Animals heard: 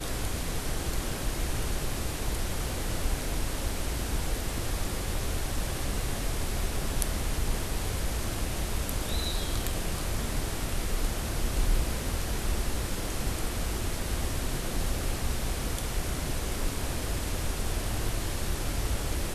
Eastern Wood-Pewee